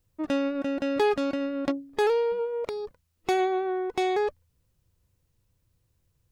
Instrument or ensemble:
acoustic guitar